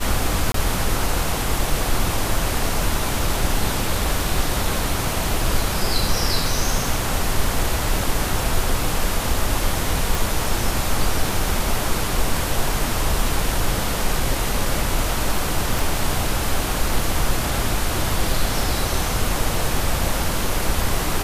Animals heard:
Black-throated Blue Warbler, Brown Creeper, Ovenbird